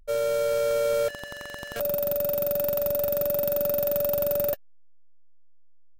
Dial Tone for a Phone (sci-fi edition)
This is a dial tone that I made in Logic. Enjoy =)